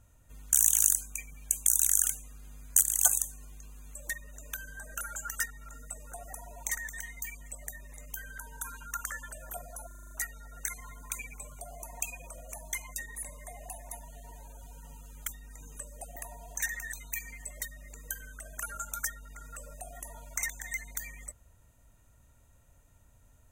My "le Petit Prince" music box
humming, little-prince, melody, music-box, musicbox